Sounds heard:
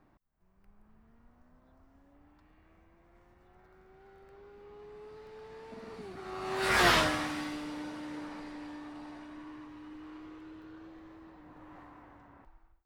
motorcycle, accelerating and revving and vroom, motor vehicle (road), vehicle, engine